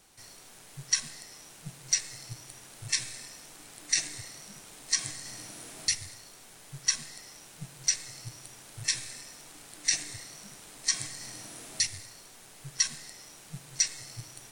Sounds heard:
tick-tock, clock, mechanisms